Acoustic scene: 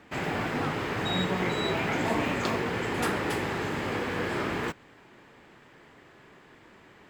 subway station